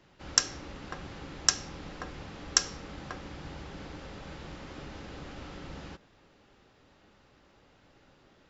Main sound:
valve